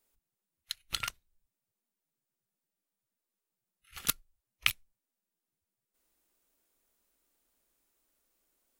Small Padlock opening closing
A small padlock being opened and closed. This is one of multiple similar sounds in the same sound pack.
close, closing, door, fence, gate, key, keying, keys, lock, locked, locking, open, opening, padlock, shut, unlock, unlocking